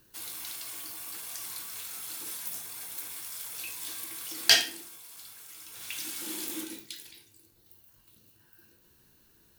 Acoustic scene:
restroom